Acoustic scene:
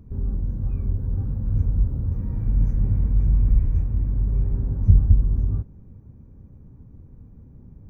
car